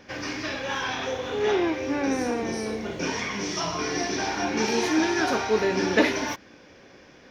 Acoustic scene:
restaurant